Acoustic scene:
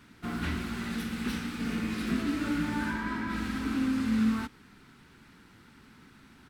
cafe